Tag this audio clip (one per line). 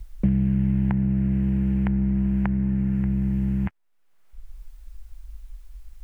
synth
303
tb
acid
one-shot